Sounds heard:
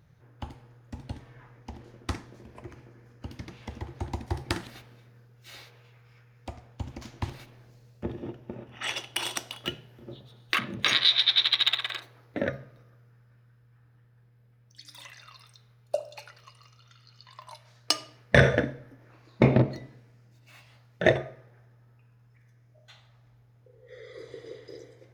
keyboard typing